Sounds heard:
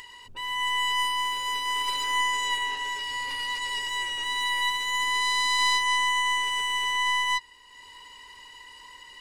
bowed string instrument, musical instrument, music